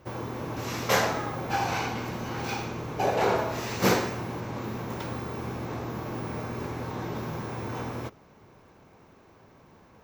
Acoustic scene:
cafe